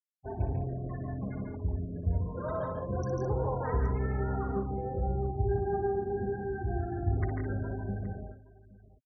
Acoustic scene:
park